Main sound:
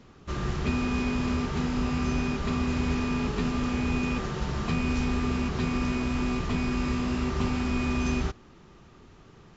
slide rail